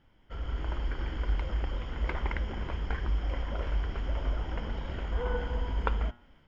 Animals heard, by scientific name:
Dendropsophus cruzi